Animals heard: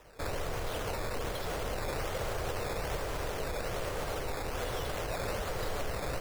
Green-tailed Towhee, Mountain Chickadee